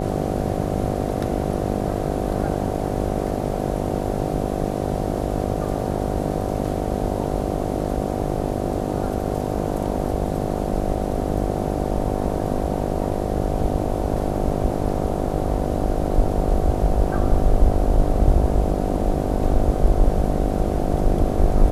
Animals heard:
Canada Goose